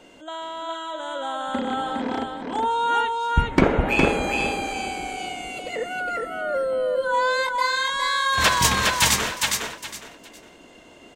Fa-La-La-La-Launcher - Elves at Play
Two of Santa's elves are playing with a catapult called the "Fa-La-La-La-Launcher." They are now launching each other.
This composite sound was developed for a 252Basics Family Production for December 2013 (Week 4/D, Bottom Line "I can have joy because God's story is for everyone.") If you came here looking for sounds in your skit, this goes in the WrapUp/Landing. Everyone else, use it if you wish. There's nothing in here that says "God" and is just a couple of elves having way too much fun with a catapult. It will be our little secret.
Listing my work in your credits is sufficient. Other sounds used:
elves, cans, crash, rocket, flying, catapult, trebuchet, Christmas, 252basics, launch